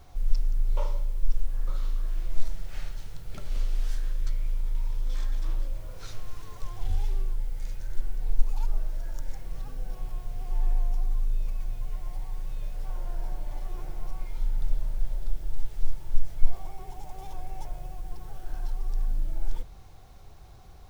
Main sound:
mosquito